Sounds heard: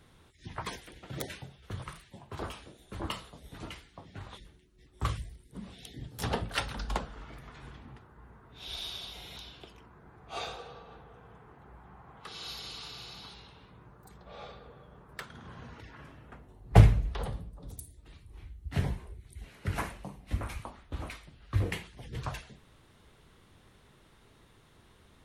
footsteps, window open close